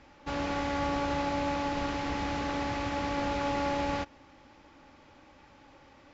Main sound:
fan